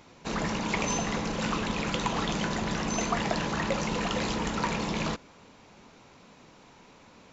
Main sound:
pump